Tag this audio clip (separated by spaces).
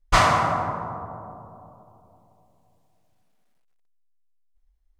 alien beam buzz Laser monster sci-fi spaceship synth synthesizer